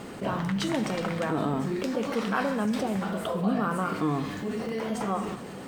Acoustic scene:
crowded indoor